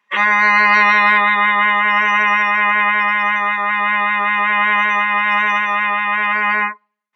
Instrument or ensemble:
cello